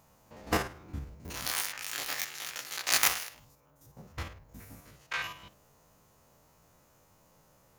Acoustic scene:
kitchen